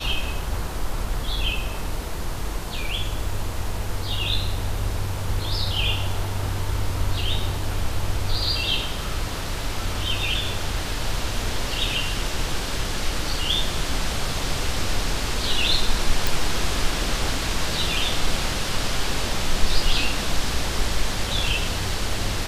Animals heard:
Red-eyed Vireo